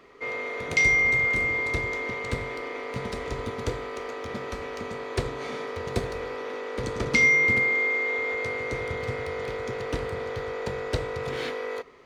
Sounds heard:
coffee machine, keyboard typing, phone ringing